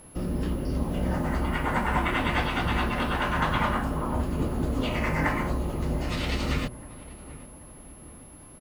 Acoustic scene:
restroom